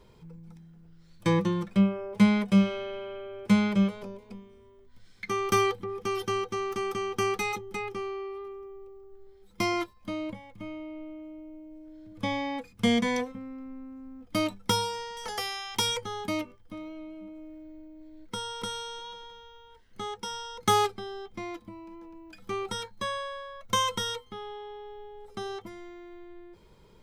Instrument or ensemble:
acoustic guitar